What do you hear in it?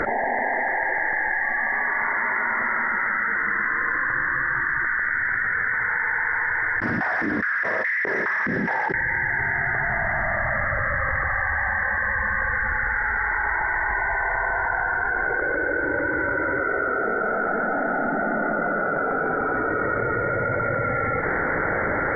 Real sound of Saturn
The radio waves are closely related to the auroras near the poles of the planet.